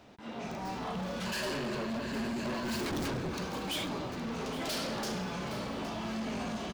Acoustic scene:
cafe